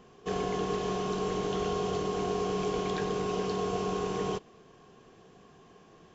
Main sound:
pump